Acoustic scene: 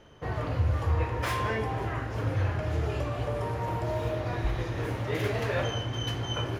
cafe